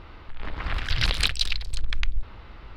rubber anti stress ball being squished
recorded with Rode NT1a and Sound Devices MixPre6
blood, bones, brain, flesh, foley, goo, gore, gross, horror, horror-effects, mush, slime, splat, squelch, squish, wet, zombie